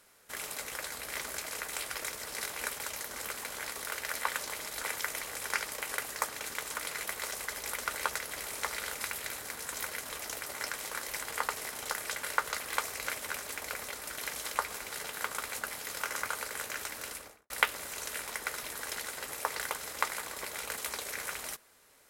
Water falling on stones in forest
You hear water falling from a metal drain onto stones and plants.
Recorded in a forest in autumn in Ticino (Tessin), Switzerland.